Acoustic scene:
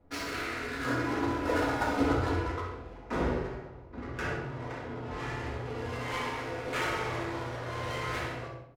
restroom